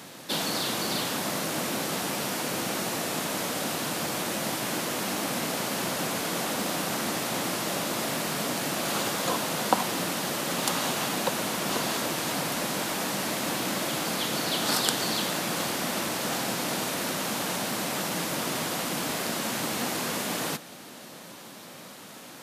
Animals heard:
Ovenbird